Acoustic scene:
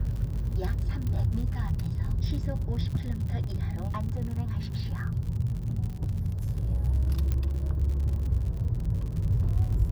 car